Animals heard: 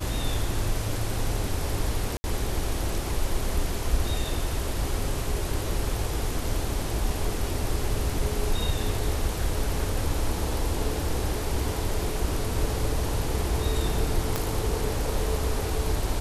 Blue Jay